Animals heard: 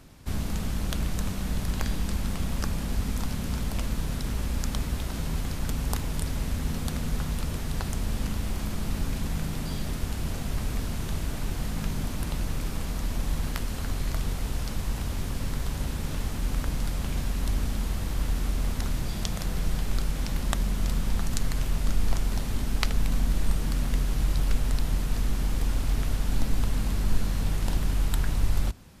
Hairy Woodpecker